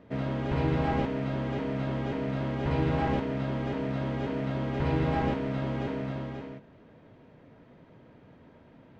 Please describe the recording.
bl lp02
120bpm loop made in Blip1.1